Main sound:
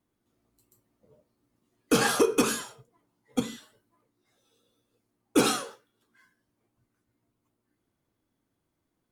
cough